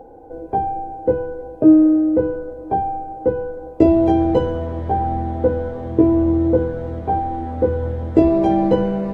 this loop is ideal for backgrounds music for video games or horror
loophorror, loops, loop